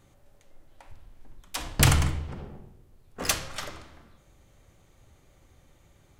door wood large solid with deadbolt open close turn handle spring lock roomy on offmic
handle, close, deadbolt, spring, open, large, door, lock, turn, solid, wood